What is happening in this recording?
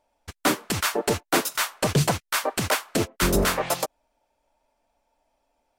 Music Loop to be played as background, trying to be funky.
loop, groovy, music, percussion-loop